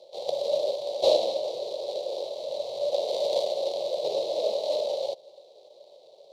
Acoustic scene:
restroom